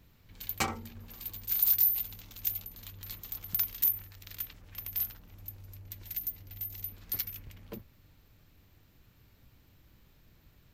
Small chain link (5-6) dropping on metal box (hollow)
chain, clinks, Free, metal, short